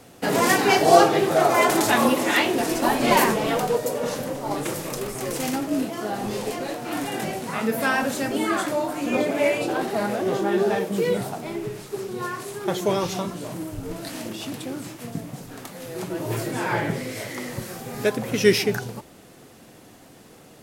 Dutch restaurant ambience (wide space)
atmosphere, voices, cafe, chatter, children, talk, chat, ambience, background-sound, soundscape, walla, ambiance, restaurant, ambient, chatting, adults, cups, people, crowd, talking, atmo, Dutch, general-noise, field-recording, conversation